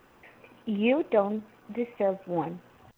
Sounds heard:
human voice